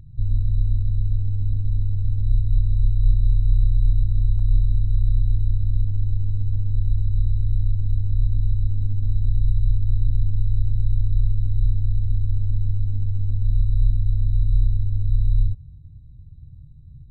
20151126 Fan On Off with Piezo 01
Recording turning the fan on and off with an acoustic-guitar piezo sensor between the fan and the floor.
industrial, whir, machinery, motor, mechanical, fan, machine